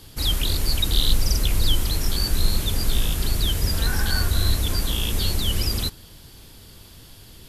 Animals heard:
Erckel's Francolin, Eurasian Skylark